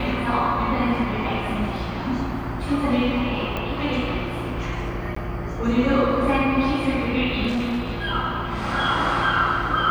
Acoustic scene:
subway station